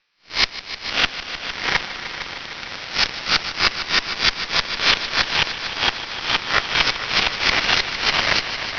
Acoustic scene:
kitchen